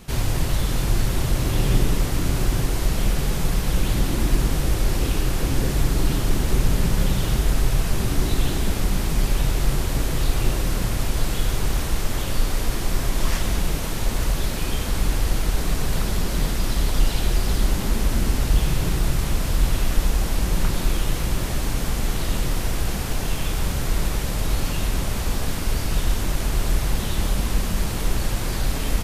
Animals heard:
Ovenbird, Red-eyed Vireo